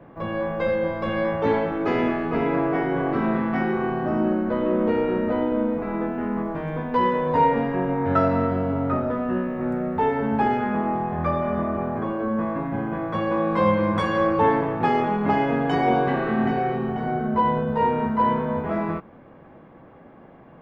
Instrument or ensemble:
solo piano